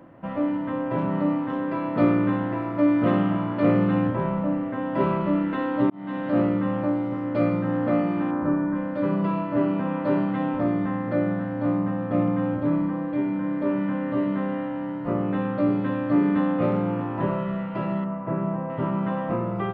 Piano Improv
Part of an improv session on the Steinway Baby Grand piano at my house. Recorded with a Tascam DR-40.